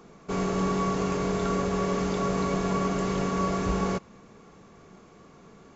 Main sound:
pump